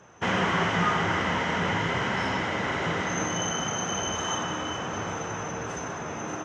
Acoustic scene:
subway station